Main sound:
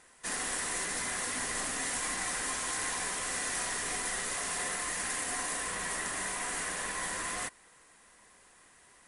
rain